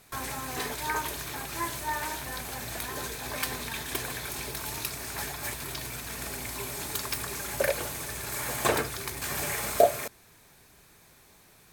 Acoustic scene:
kitchen